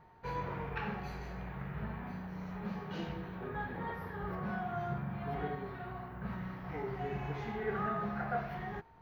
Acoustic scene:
cafe